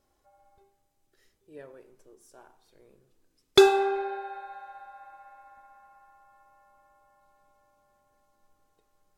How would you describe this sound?
This is a metal bowl being tapped, scrapped, and hit.